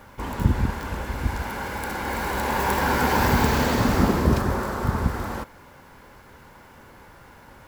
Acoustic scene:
street